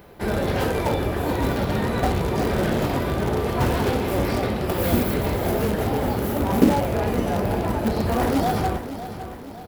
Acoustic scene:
crowded indoor